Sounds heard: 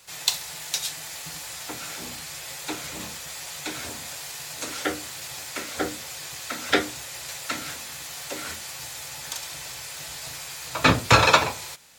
cutlery dishes, running water